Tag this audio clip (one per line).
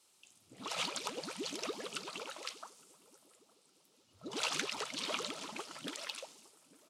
bubbles
outdoors
water
scuba-diver